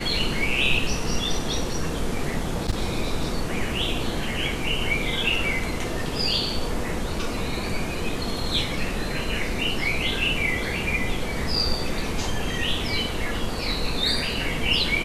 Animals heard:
Iiwi, Red-billed Leiothrix